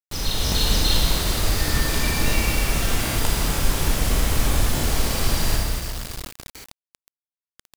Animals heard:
Black-throated Green Warbler, Dark-eyed Junco, Hermit Thrush, Ovenbird